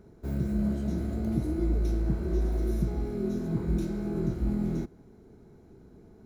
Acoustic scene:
restaurant